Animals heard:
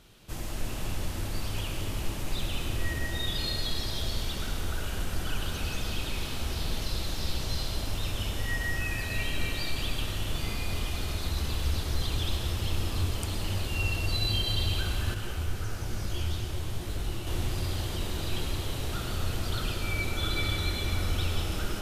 American Crow, Chestnut-sided Warbler, Eastern Wood pewee, Hermit Thrush, Ovenbird, Red-eyed Vireo, Winter Wren, Wood Thrush